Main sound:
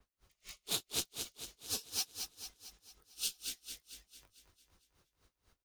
sniff